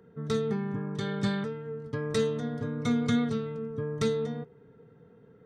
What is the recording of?
Eastern Guitar Nylon String 01 - 130bpm - D - New Nation
world, hip-hop, nylon, strum, real, dark, guitar, loop, trap, arabic, live, acoustic, nylon-string, music, string, eastern, pluck